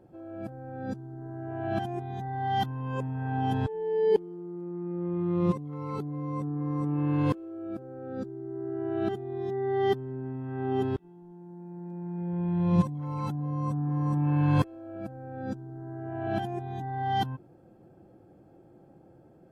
A slow but upbeat and reversed guitar loop I created while testing a software called Sooper Looper. The guitar sound was created with Apple Soundtrack.
ambient, loop, reverse, digital, happy, guitar